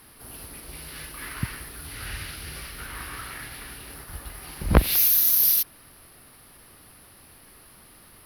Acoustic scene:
restroom